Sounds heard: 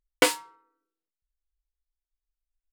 snare drum, drum, percussion, musical instrument, music